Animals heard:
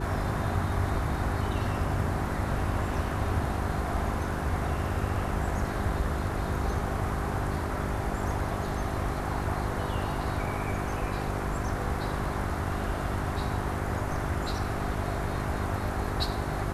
Red-winged Blackbird